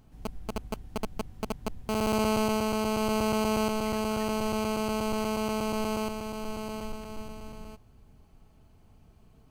Recording of cell phone interference in speaker.
fx, noise